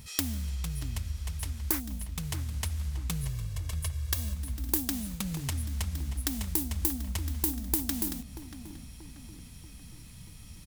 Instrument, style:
drum kit, hiphop